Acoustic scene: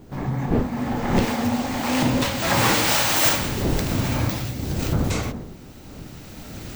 elevator